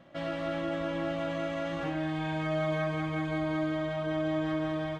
cellos three chords
Three cellos playing three melancholic (or perhaps a little scary) chords slowly.
Well, in reality it was one cello, but I tweaked it a little. And speaking of chords, the number of those might depend on other elements of arrangement. Unfortunately I haven't got a clue about what the bpm might be...
Anyway here it is. Clip it and use just one chord if you like, you're welcome.
music, slow